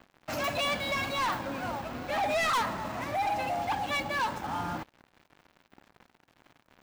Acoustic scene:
residential area